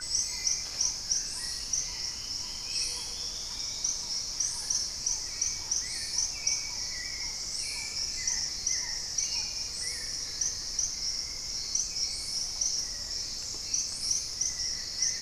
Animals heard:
Black-tailed Trogon, Dusky-throated Antshrike, Gray-fronted Dove, Hauxwell's Thrush, Long-billed Woodcreeper, Paradise Tanager, Plumbeous Pigeon